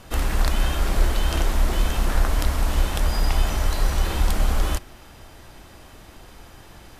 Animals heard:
Hermit Thrush, Red-breasted Nuthatch